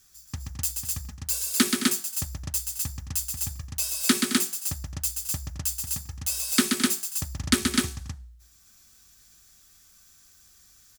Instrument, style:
drum kit, funk